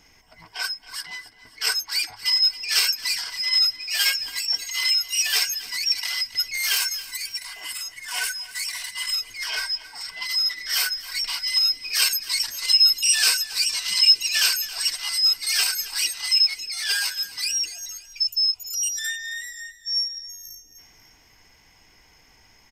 I recorded these sounds made with a toy meat grinder to simulate a windmill sound in an experimental film I worked on called Thin Ice.Here are some variations of speed and rhythms with a meat grinder.